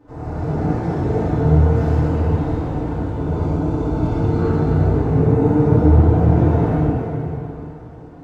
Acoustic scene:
bus